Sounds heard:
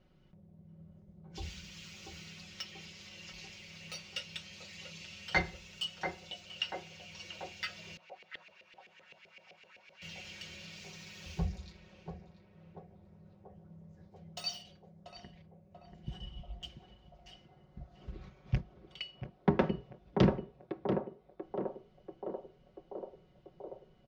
cutlery dishes, running water